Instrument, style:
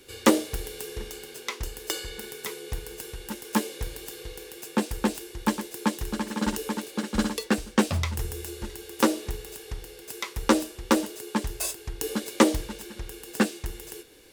drum kit, latin